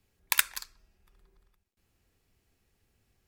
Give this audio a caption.
Stapler Hands 03
Collection of sounds from a stapler. Some could be used as gun handling sounds. Recorded by a MXL V67 through a MOTU 828 mkII to Reaper.
click, hit, staple, thud